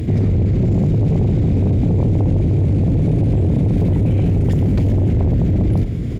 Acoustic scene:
subway